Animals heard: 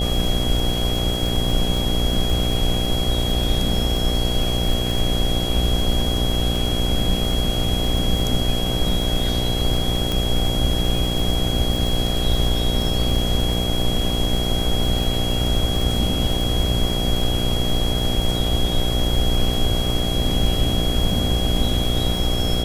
Black-throated Green Warbler, Eastern Wood pewee